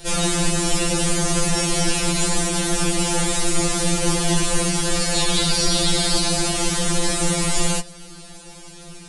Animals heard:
Common Yellowthroat